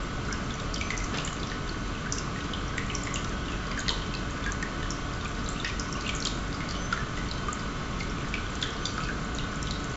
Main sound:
pump